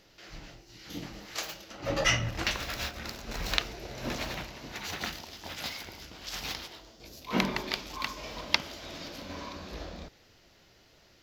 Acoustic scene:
elevator